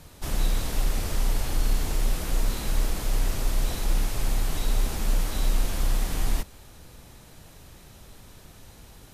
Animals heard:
American Robin, Black-throated Green Warbler